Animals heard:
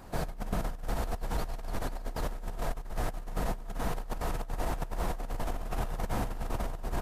Common Yellowthroat